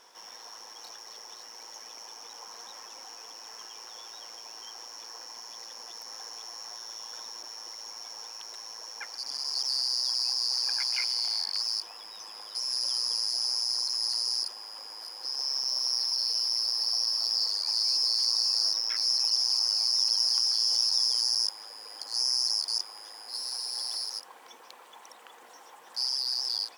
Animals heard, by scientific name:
Pteronemobius lineolatus